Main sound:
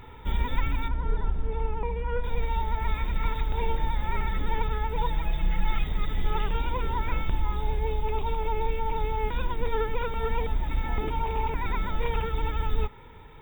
mosquito